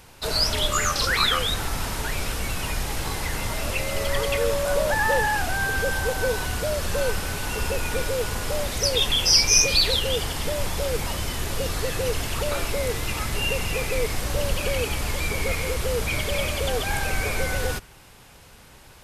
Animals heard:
Blue-naped Mousebird, Brimstone Canary, Red-eyed Dove